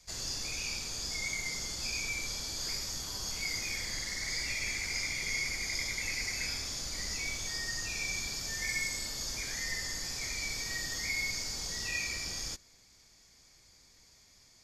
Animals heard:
Cinnamon-throated Woodcreeper, Hauxwell's Thrush, Little Tinamou, unidentified bird